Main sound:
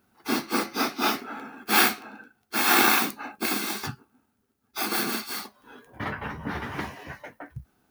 sniff